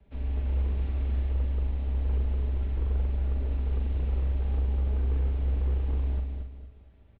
Air Conditioner on a Camping place
sound, festival